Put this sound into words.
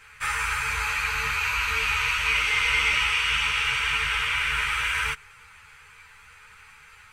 Scary Ambience
An ambience made from sounds of me typing which had reverb added and then were paulstretched. The end result sounds like something straight out of SCP Containment Breach.
nightmare, spooky